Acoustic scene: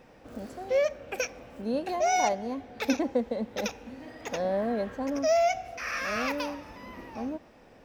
subway station